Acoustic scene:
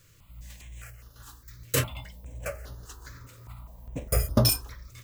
kitchen